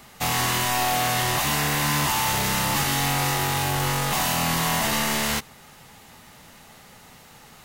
either DVS Digital guitar VSTi paired with a buncha VST's or the SLaYer VSTi.
but, processing, death, shredding, heavy, a, guitar, like, pc, guitars, metal